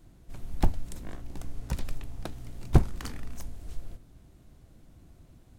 heavy barefoot on wood bip
Bare feet walking on a hardwood floor
footsteps, floor, bare, walking, hardwood